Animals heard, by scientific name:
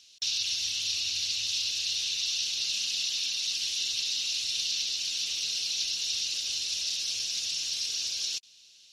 Thopha saccata